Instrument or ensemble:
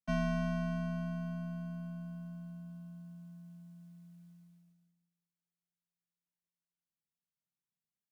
fm piano